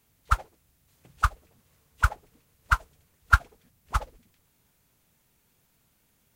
a stick (glass fiber) cuts the air